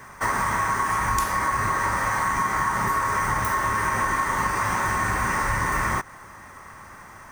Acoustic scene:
restroom